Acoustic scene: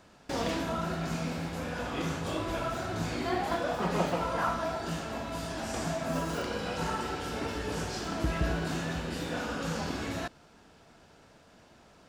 cafe